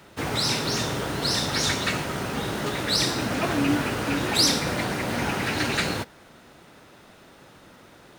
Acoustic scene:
park